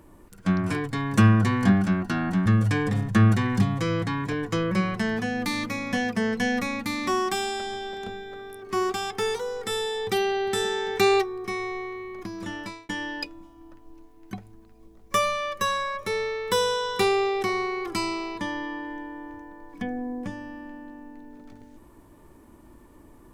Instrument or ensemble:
acoustic guitar